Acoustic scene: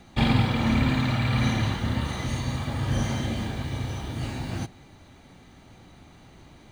street